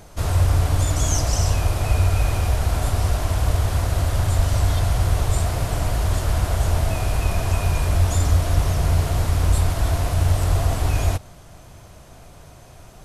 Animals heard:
Black-capped Chickadee, Tufted Titmouse